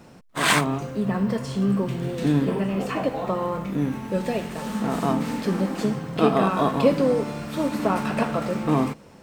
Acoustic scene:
crowded indoor